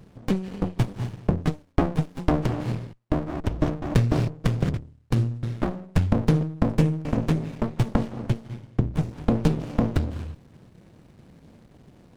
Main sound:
guitar